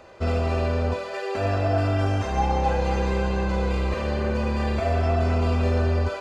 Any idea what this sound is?
Childhood Memories - 80's Synth Style
Instrumental in the style of 80's synth. Let me see what you can do with it.
melancholy, sad, 80s, melody